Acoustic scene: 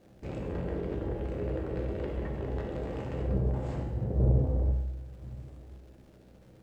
residential area